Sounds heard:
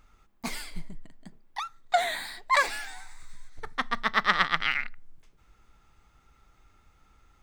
giggle, laughter, human voice